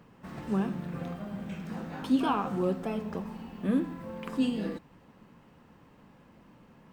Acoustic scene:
crowded indoor